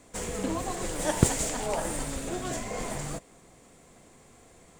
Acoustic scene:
crowded indoor